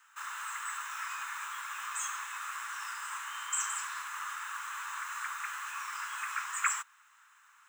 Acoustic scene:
park